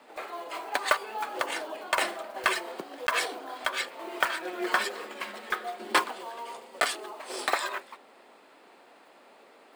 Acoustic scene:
kitchen